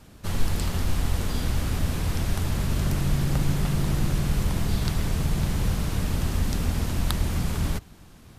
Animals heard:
Hairy Woodpecker